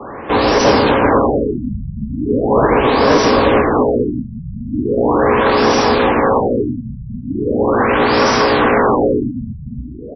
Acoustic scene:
kitchen